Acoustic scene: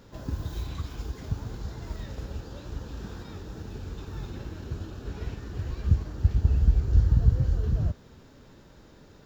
residential area